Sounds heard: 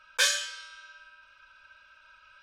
gong, percussion, musical instrument, music